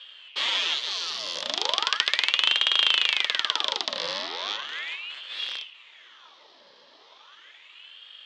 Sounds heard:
squeak, cupboard open or close, door, domestic sounds and home sounds